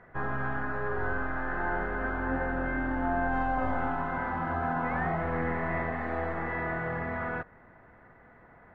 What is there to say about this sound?
Similitude of a few singers and unidentifiable instruments performing an odd tune. Compared to earlier uploads, this one adds something akin to bowed double bass and maybe a bit of violin here and there, has a cleaner reverb, etc., and it is much more busy in terms of movement, even strangely so. While being more dramatic/cinematic, even so the key changes unpredictably, and the "choral voices" sometimes sound more alien than human. This is output from an Analog Box circuit I built (none of the ChoirBotOutput excerpts are driven by human interaction, except to the degree that I might flip a switch to let it settle down so I can get a clean ending, or that sort of thing). This isn't likely to all that useful to anyone except perhaps as musical inspiration, and of course all of them demonstrate just how amazing Analog Box really is (even the reverb is implemented as a sub-circuit in Analog Box).
choral, voices, abox, strings, music, synthetic